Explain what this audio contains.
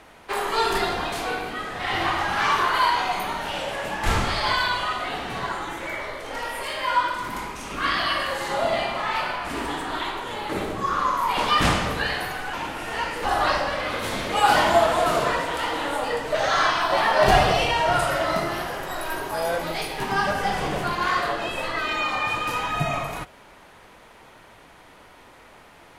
110606 children at school
Crowd of younger pupils (10 to 12 years old)leaving a school building for break in the schoolyard. Zoom H4n
laugh, children, loud, child, crowd